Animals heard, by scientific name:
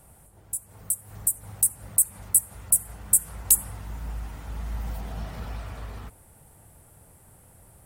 Yoyetta celis